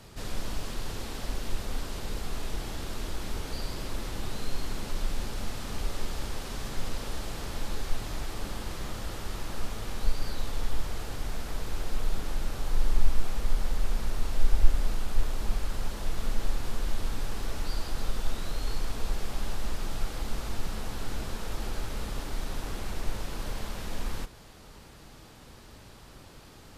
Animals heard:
Eastern Wood pewee